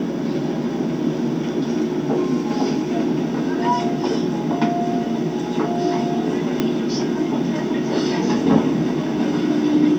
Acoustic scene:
subway